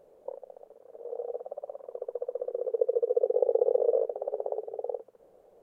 Frogs Croaking 3
A stereo field-recording of several frogs (Rana temporaria) croaking at the beginning of the mating season.Recorded closely at night so there are no birds present. Zoom H2 rear on-board mics.
xy, rana-temporaria, field-recording, croak, croaking, frogs, plop, pond, stereo